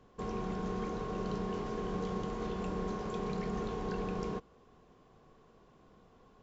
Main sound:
pump